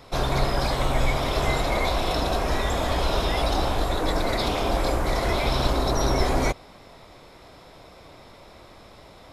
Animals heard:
Red-winged Blackbird, unidentified bird